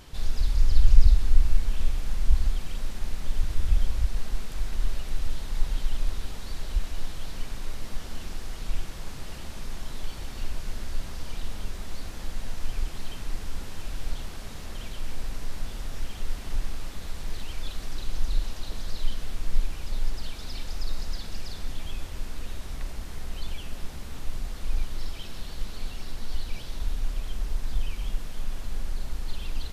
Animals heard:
Ovenbird, Red-eyed Vireo